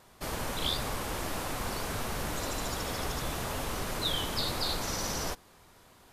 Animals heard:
Dusky Flycatcher, Fox Sparrow, Mountain Chickadee